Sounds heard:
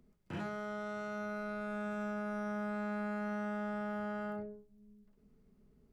bowed string instrument, musical instrument, music